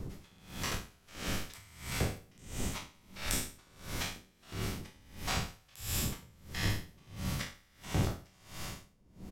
concrete 03c slippers run
Running on concrete: slippers. Recorded with a ZOOM H2 in a basement of a house, normalized with Audacity.
footsteps, step, steps